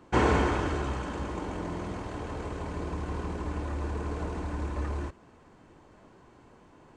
E-type Jaguar, car engine, rev-twice ,mono
E-type Jaguar engine recorded reving twice standing infront of the car hearing more of the engine.